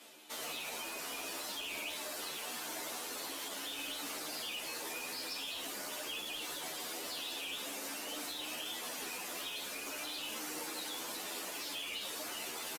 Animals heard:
Blue-headed Vireo, Red-eyed Vireo, Tufted Titmouse